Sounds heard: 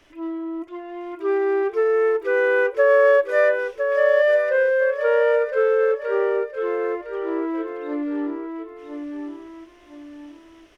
wind instrument and woodwind instrument, musical instrument, music